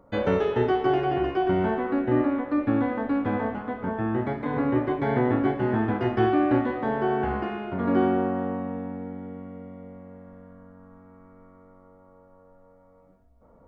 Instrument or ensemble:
solo piano